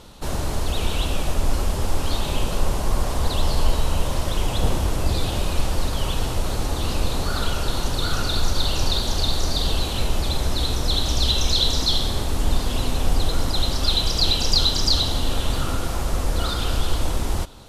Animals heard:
American Crow, Ovenbird, Red-eyed Vireo